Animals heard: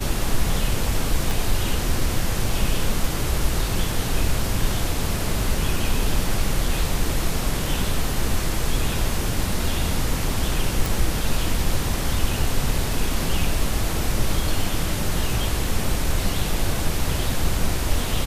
Red-eyed Vireo